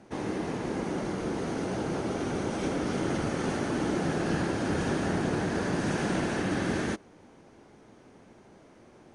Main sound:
waves